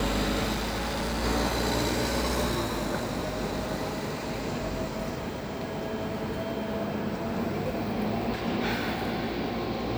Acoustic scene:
street